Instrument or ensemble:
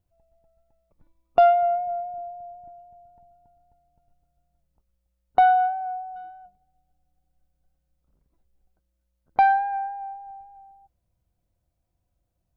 electric guitar